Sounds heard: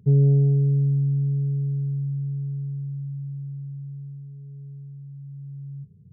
bass guitar, guitar, plucked string instrument, musical instrument, music